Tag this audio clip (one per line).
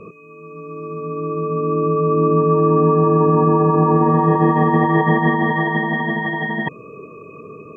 audiopaint
bell
sinewaves